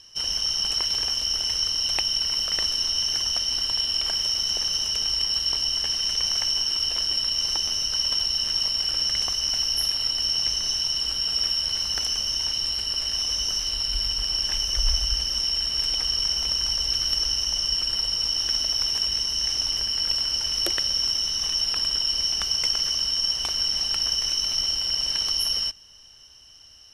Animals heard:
White-eared Ground-Sparrow